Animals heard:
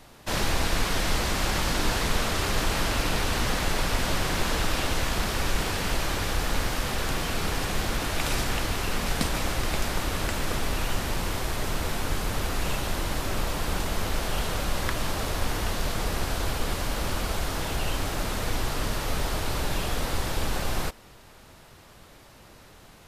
Red-eyed Vireo